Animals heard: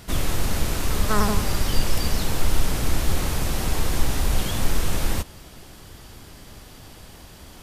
Red-eyed Vireo, Yellow-rumped Warbler